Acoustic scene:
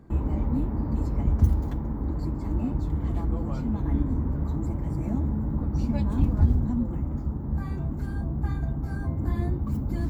car